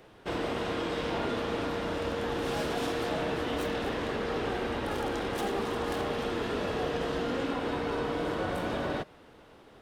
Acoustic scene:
crowded indoor